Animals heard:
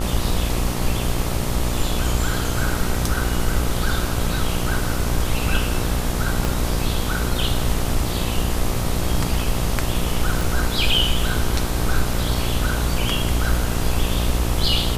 American Crow, Blackburnian Warbler, Red-eyed Vireo